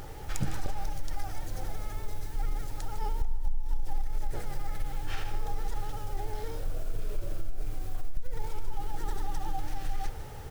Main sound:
mosquito